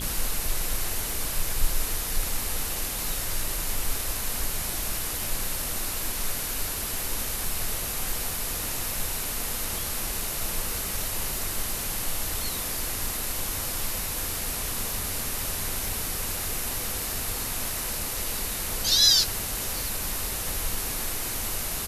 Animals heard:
Hawaii Amakihi